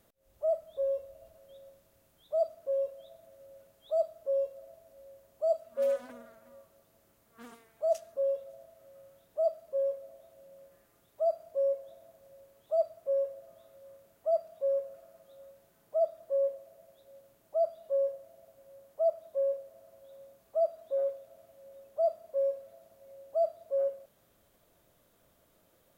Käki kukkuu innokkaasti yhtäjäksoisesti lähellä, kaiku vastaa, kesä. Joku hyönteinen, muutoin hiljainen tausta.
Paikka/Place: Suomi / Finland / Kerimäki
Aika/Date: 08.07.1997